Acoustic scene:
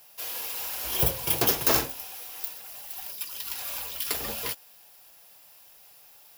kitchen